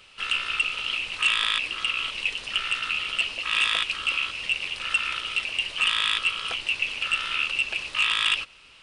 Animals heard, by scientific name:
Scinax perereca, Sphaenorhynchus surdus